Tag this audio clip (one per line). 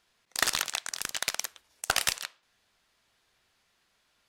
plastic
hand
loud